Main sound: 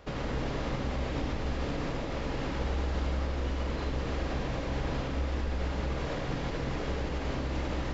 fan